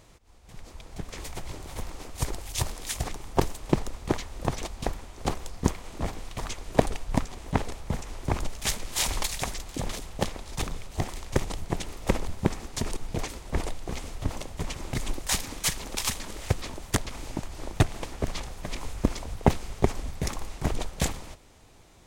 Running, on path through forest, dirt ground, leaves, footsteps, NOTL, 2011
On dirt path with leaves in forest, running, Niagara-on-the-Lake (2011). Sony M10.
footsteps, forest, running